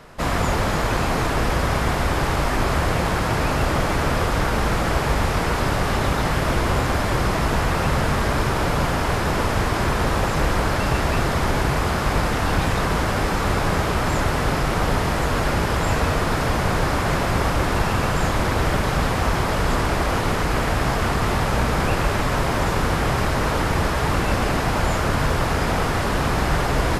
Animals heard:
unidentified bird